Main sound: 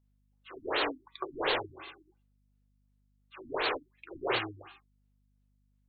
sigh